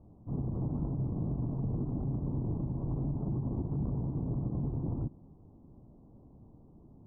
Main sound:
fire